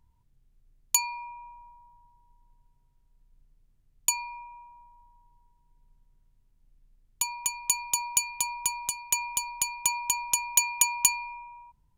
200809-WINE GLASS STRIKES 2
-Wine glass strikes
beverage, clank, clanking, clanks, dish, dishes, drink, drinks, glass, strike, strikes, striking, wine